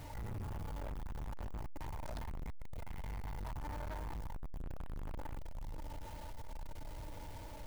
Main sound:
mosquito